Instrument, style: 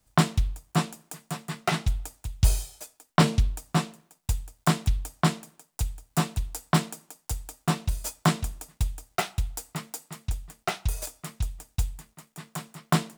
drum kit, funk